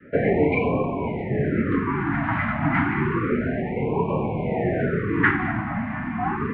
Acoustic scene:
restaurant